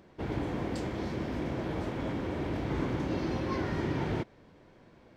Arriving and departing trains and announcements at Berlin main station, lower deck. Zoom H2